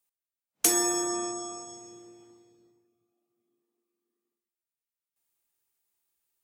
Chime Rod F4 (100% velocity)
Plastic pen striking single rod from this set of grandfather clock chimes:
Rod is F4 in scientific pitch notation, roughly corresponding to 349.23Hz or MIDI note 65. Struck with 100% velocity relative to sound pack. Recorded with internal mic of 21.5-inch, Late 2009 iMac (sorry to all audio pros 😢).
chiming, music, grandfather-clock, music-note